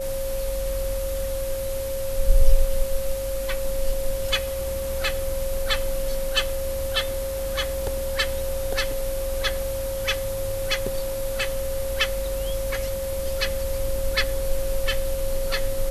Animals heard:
Erckel's Francolin, Hawaii Amakihi, House Finch